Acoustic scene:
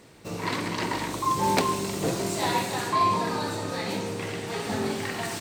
cafe